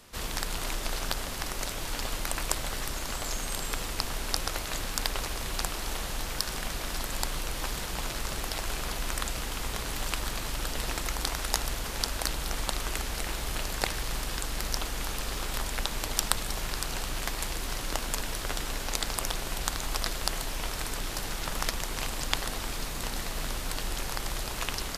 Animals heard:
Black-and-white Warbler